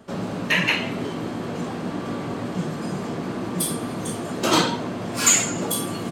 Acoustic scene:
cafe